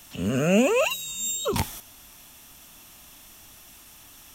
My dog Fangsie yawning